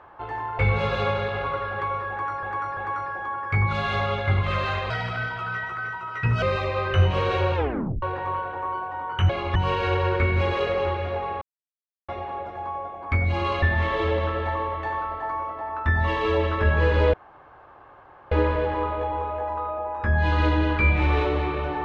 Halloween podcast 001 short loop 80 bpm
free, podcast, 80, halloween, 80bpm, loop, pumpkins, bpm, pumpkin